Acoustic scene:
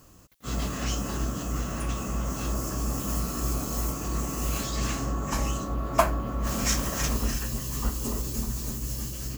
kitchen